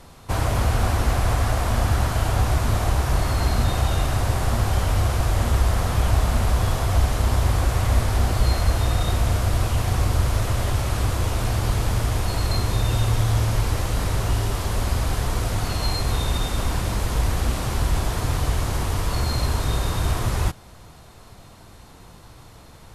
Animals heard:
Black-capped Chickadee